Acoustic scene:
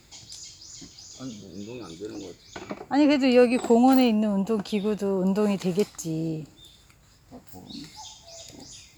park